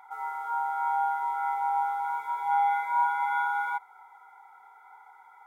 Glass Rising Build Up With Reverb
Glass Rising Build Up, now with reverb.